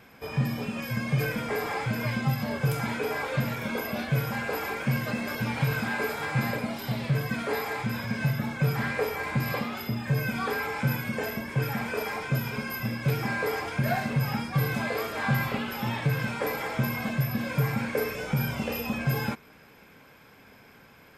Muay Thai fighters Round 1
A Round of Muay Thai with traditional thai music.
thailand, recording, field, kickboxing